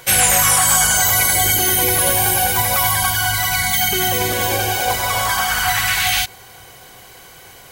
HV-TheUrgence
Like something deep in the universe coming at us. Halfway there is a dark rhythm joining the sound.
Made with Nlog PolySynth and B-step sequencer, recorded with Audio HiJack, edited with WavePad, all on a Mac Pro.
sfx, universe, soundfx